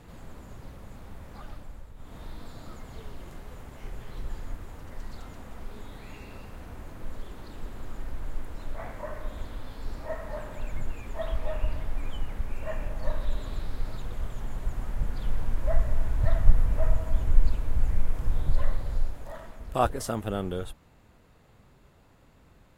Pargue Ruis de Alida
Recording of the park near Castillo de San Fernando. Recorded with a Zoom H5 around 12am on 5th April 2015.
Alicante, Castillo-de-San-Fernando, Dog-barking, Spain, Park, Outdoors